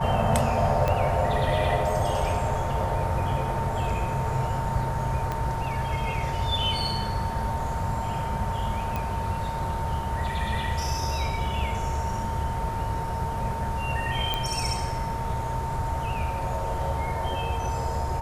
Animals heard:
American Robin, Wood Thrush